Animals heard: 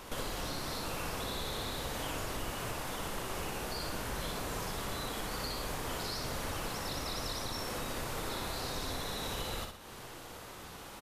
Dusky Flycatcher, MacGillivray's Warbler, Mountain Chickadee, Red-breasted Nuthatch, Spotted Towhee, Western Tanager